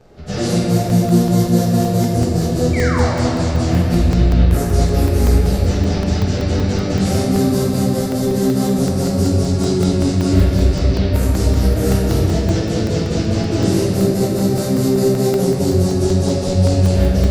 A dementophobic sounding melody made with the free PG8X vst synth.
broody, cold, electro, goa-trance, loop, PG8X, raw, robotic, sequence, synth, vst